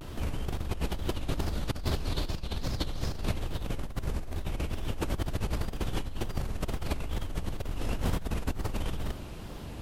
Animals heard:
Black-throated Green Warbler, Ovenbird, Red-eyed Vireo